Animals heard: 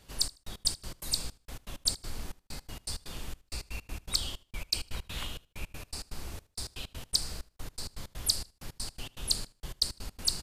Eastern Chipmunk, Hermit Thrush, Scarlet Tanager